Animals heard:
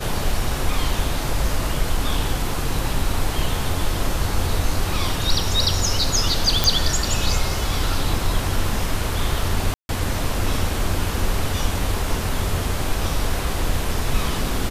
Hermit Thrush, Indigo Bunting, Yellow-bellied Sapsucker